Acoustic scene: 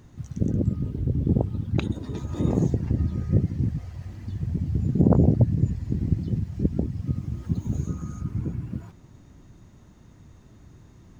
park